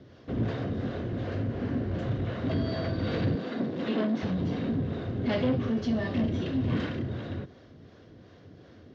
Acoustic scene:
bus